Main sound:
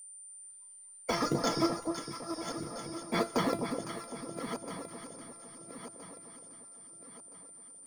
cough